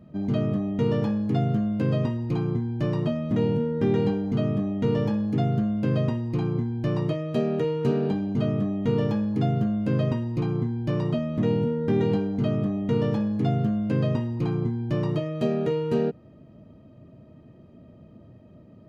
Guitar with pieno melody
a chord Melody made with FL Studio starting in G major and ends in E flat
Tempo 238 BPM
using a guitar and the piano to repeat the same chords in a different way but following the melody.
enjoy.